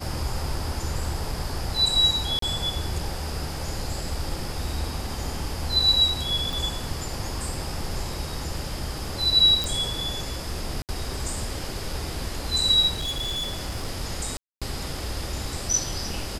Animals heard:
Black-capped Chickadee, unidentified bird